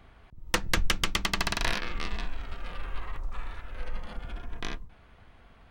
A marble dropped onto a desk, rolls a bit, hits an edge and stops. The original recording has been edited to improve and lengthen sound.
rolling, marble